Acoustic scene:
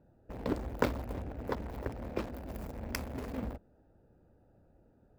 residential area